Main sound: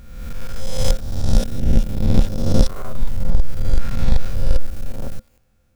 mosquito